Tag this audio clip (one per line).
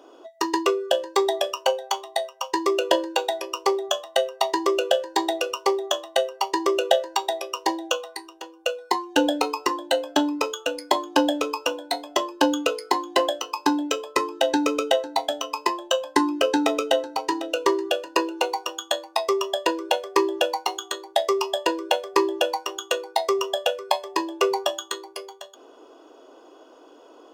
random
sequence
synth